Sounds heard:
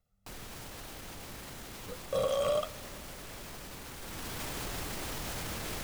burping and eructation